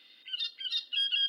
20070506.rubber.duckies.05
squeaks from actual birds (Coot, Great Reed Warbler, Little Grebe) which may remind a toy.
squeaking, quack, funny, toy, field-recording, bird